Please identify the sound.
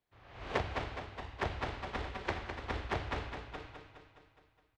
Royal Beat (At 140 bpm)
beat, rhythm, claps, march, lmms, loop, drum